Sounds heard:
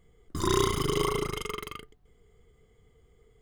burping and eructation